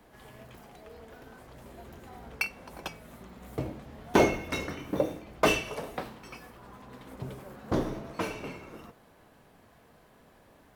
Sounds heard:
glass